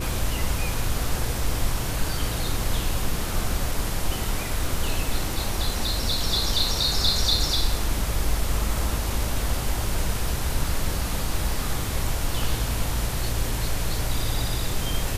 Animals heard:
American Robin, Blue-headed Vireo, Ovenbird, Song Sparrow